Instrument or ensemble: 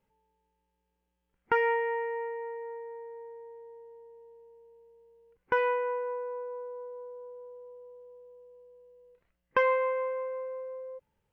electric guitar